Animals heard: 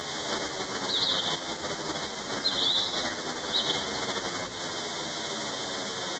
Blue-headed Vireo, Red-eyed Vireo